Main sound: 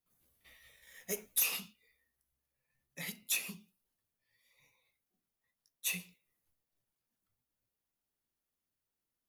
sneeze